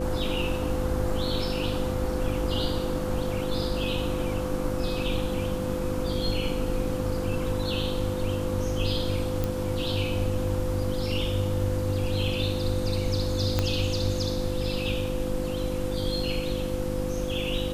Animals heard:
Black-capped Chickadee, Ovenbird, Red-eyed Vireo